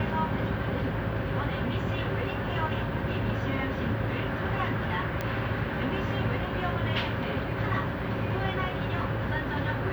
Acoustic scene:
bus